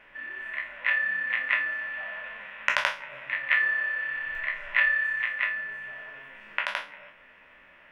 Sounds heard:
bicycle bell, alarm, bicycle, vehicle, bell